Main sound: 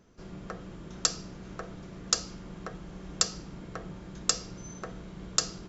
valve